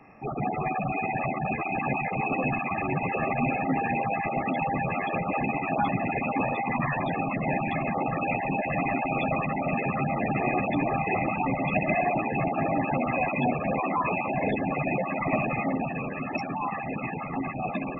Webmic picking up ambient sounds (mostly the news on TV and the computer fan) put through a severe (but smooth sounding) digital distortion to the point of leaving the sound unrecognisable. Although digital distortion methods were used, the distorted sound is smooth, not the type of harsh, gritty distortion one would associate with digital distortion methods.